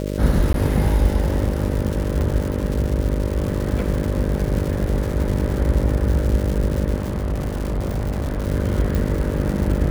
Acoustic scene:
street